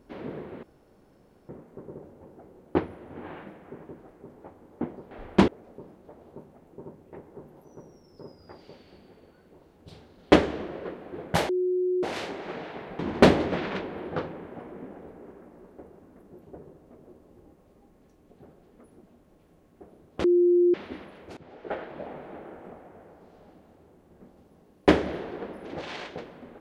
New year celebrations recorded from distance